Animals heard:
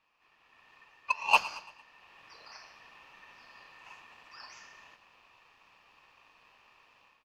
Red-eyed Vireo